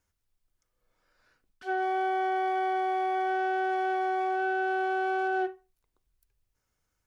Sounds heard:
wind instrument and woodwind instrument, musical instrument, music